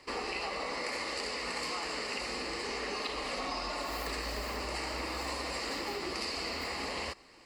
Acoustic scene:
subway station